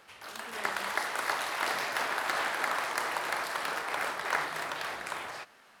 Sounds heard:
applause, human group actions